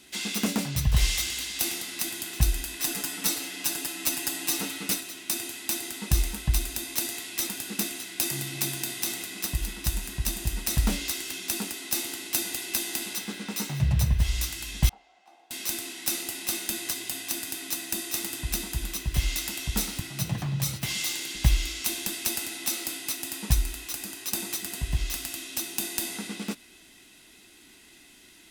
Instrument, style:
drum kit, jazz